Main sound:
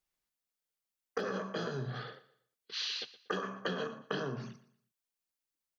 throat clearing